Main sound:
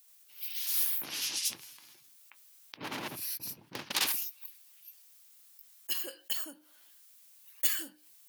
cough